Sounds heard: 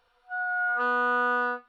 wind instrument and woodwind instrument, musical instrument, music